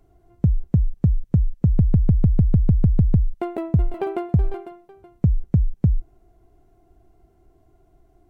shimmer and stumble
Once again, the name says it all. A little shimmering and a little stumbling. Please enjoy won't you.